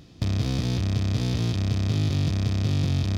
80 Grimey Takka Bass 01
basslines, dist, drillnbass, free, grimey, guitar, hiphop, lofi, loop